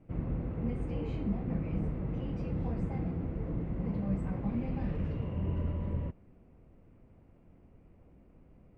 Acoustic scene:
subway